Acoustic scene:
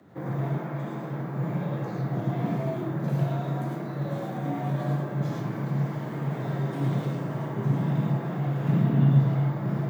residential area